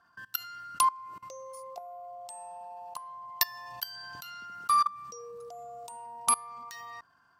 glockenspiel (made by "Sankyo, Japan") playing "Jingle bells")
jingle-bells, glockenspiel